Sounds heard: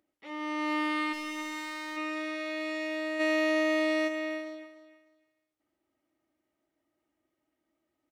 bowed string instrument, musical instrument, music